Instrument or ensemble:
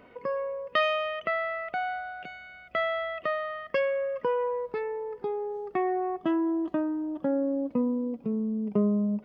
electric guitar